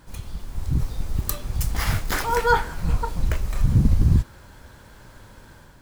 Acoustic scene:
park